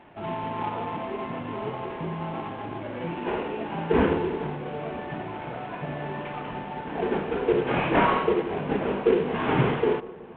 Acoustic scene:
cafe